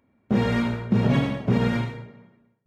Stereotypical drama sounds. THE classic two are Dramatic_1 and Dramatic_2 in this series.
cinema, tension, film, orchestral, movie, drama, dramatic, suspense, cinematic, laughing